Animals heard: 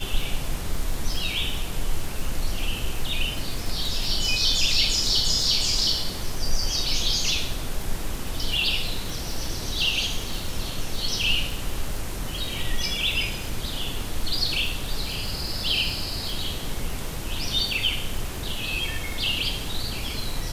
Black-throated Blue Warbler, Chestnut-sided Warbler, Ovenbird, Pine Warbler, Red-eyed Vireo, Wood Thrush